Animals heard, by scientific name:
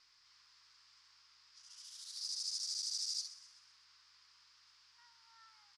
Chorthippus biguttulus